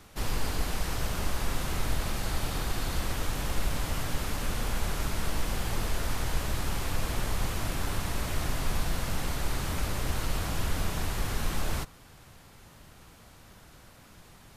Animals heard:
Black-throated Blue Warbler, Pine Warbler